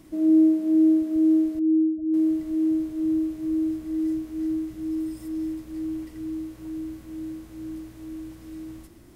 Making my singing bowl sing
singing, bell, tibetan, sing, ringong